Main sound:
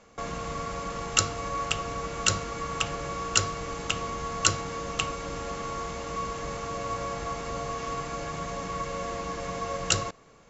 valve